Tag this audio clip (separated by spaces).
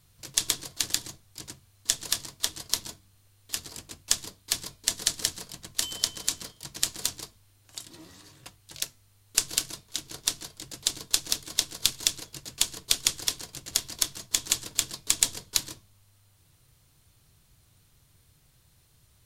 field-recording manual-typewriter olivetti-lettra-22 sound-effect typewriter